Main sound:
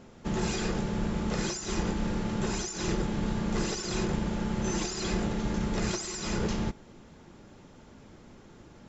slide rail